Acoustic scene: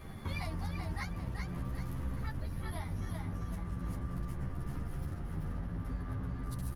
car